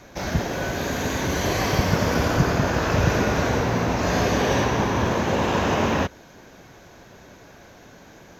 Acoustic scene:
street